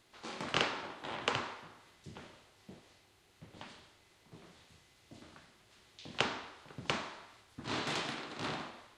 PACING GENTS TOILET
Pacing around a gents toilet with a very creaky floor.
pacing, walking, creaky-floor